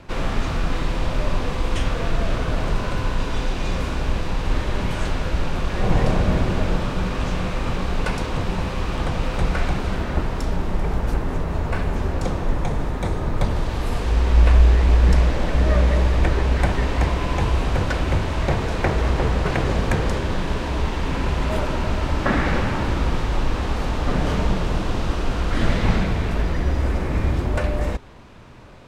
Manc Construction Site 4 MS pre-matrixed
The construction site outside my office window that's been annoying the
hell out of me for the last year, so I thought I would record it!
I recorded this with a figure of eight and a cardioid for MS, but I haven't decoded it yet so I don't know how it turned out!
construction, building, manchester, industrial, external